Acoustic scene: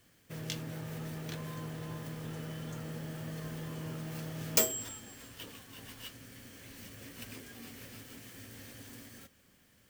kitchen